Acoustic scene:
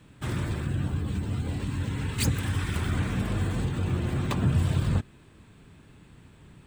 car